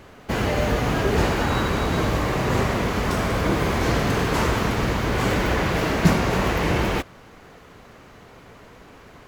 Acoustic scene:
subway station